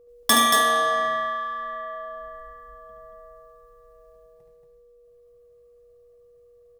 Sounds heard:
bell